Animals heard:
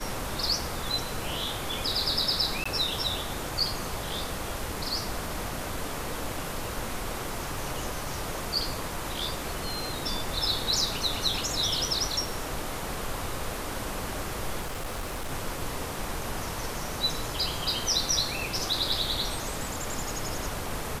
Dusky Flycatcher, Fox Sparrow, MacGillivray's Warbler, Mountain Chickadee